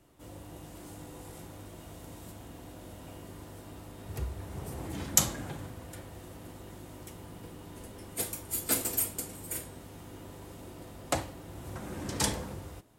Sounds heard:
cutlery dishes, microwave, wardrobe drawer open close